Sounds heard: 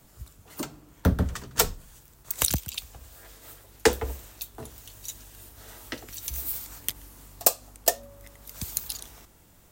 door open close, footsteps, keychain, light switch